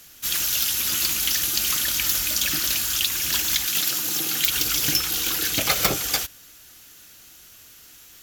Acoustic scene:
kitchen